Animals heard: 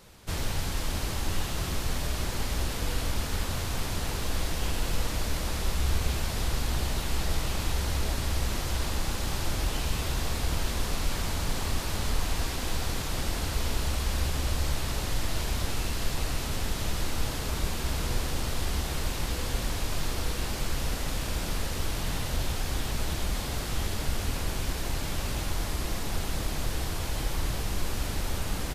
Mourning Dove